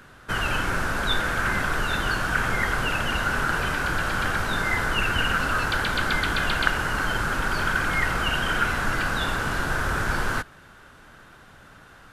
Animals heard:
Apapane